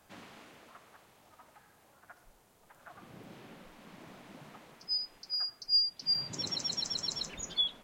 Taylor Head Nova Scotia, Bull Beach Soundscape. On Nova Scotia's Atlantic Coast. Recorded April 5th 2010, 1040hrs. Song Sparrow (Melospiza melodia) and Wood Frog (Rana sylvatica) can both be heard. Fostex FR2LE and Rode NT4 mic.
soundscape, head, scotia, taylor, beach, nova, bull